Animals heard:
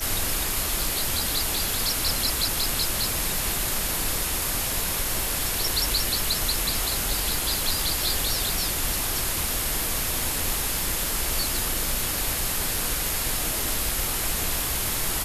Hawaii Amakihi